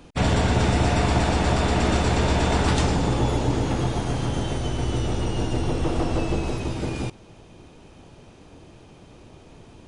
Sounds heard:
engine